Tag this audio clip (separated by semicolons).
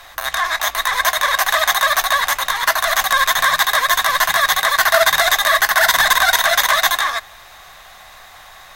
stereo; toy